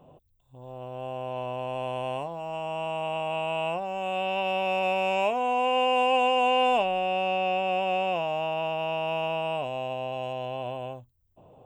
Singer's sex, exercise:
male, arpeggios